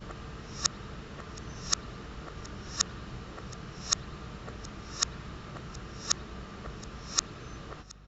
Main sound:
valve